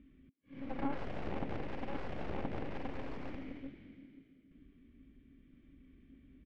A very swift whoosh effect
swift, sfx, swoosh, fx, transition, whoosh